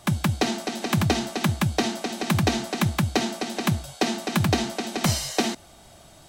DV Amen Break (175bpm)
I decided to make my own version of Gregory Coleman's Amen Break. I sped this version up to 175bpm.
It would be nice if you sent me a link to any production that you've used this break in. I'd just like to hear how creative you all are with it.
Neither Richard L. Spencer (Lead vocals and sax player) who wrote the arrangement or G.C. Coleman (the drummer) received a penny in royalties for the use of the Amen break.